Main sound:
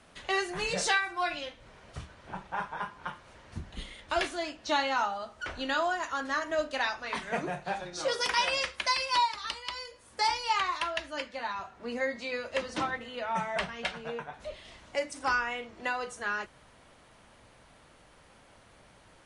speech